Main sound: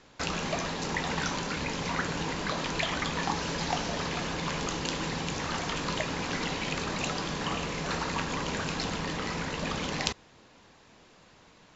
pump